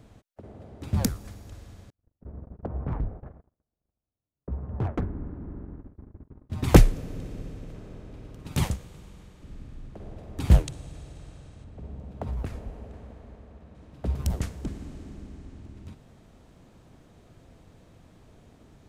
lazer tennis
futuristic tennis game
tennis, sport